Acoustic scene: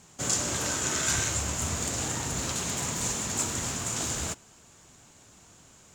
residential area